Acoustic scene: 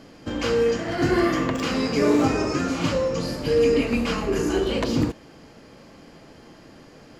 cafe